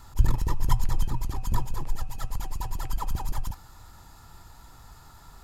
recording of a speaker being scratched